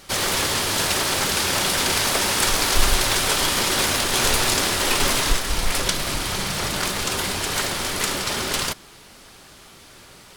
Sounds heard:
rain, water